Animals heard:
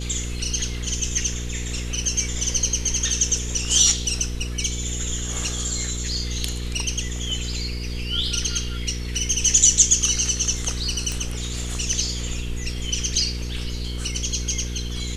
Iiwi, Warbling White-eye